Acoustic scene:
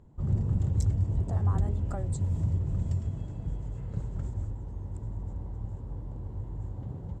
car